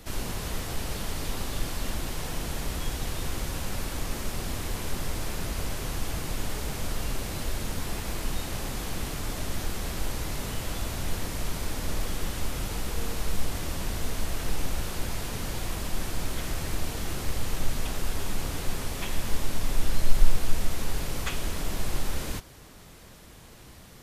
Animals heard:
Hermit Thrush, Ovenbird, Unknown Mammal